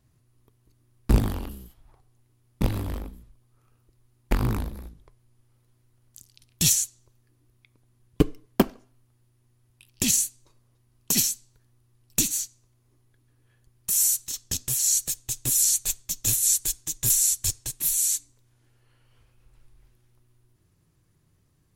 Beatbox sounds by Deadman as used in my DeadmanBeatbox soundfont and upcoming Deadman Beatbox VSTi.